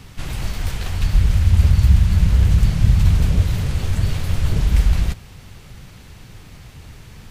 AMBIENT LOOP - Perfect Spectacular Hi-Quality Rain + Thunderstorm 003
A longer seamless loop of thunder and lightning that crackles, booms and rumbles. Very heavy bass and extremely high quality audio. Recorded with a H4 Handy Recorder. (my personal favorite clip in the Thunderstorm series, very speaker-rocking with the incredible bass from the thunder!)